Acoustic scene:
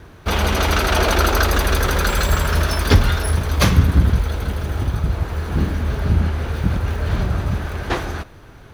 residential area